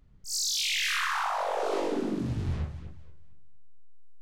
A synth sweeping between 6 octaves starting at C and descending through C major
synth, sound, effect, sweep